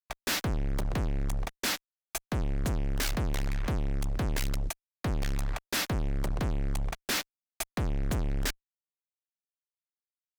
88bpm fx A+B pattern (Maneki Neko)
engineering, beat, PO-12, drums, teenage, operator, drum-loop, pocket, machine, neko, maneki, mxr, cheap, 88bpm, Monday, distortion, loop, percussion-loop, rhythm, drum